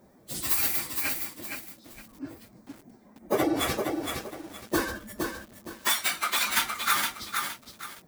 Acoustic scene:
kitchen